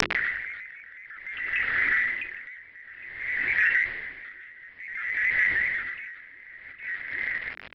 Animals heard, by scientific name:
Boana bischoffi, Leptodactylus latrans, Sphaenorhynchus surdus